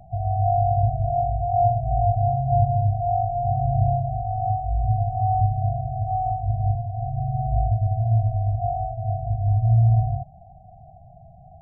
cloudcycle-cloudmammut.99
ambient, divine, drone, evolving, soundscape, space